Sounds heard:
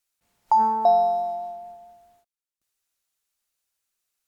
telephone, alarm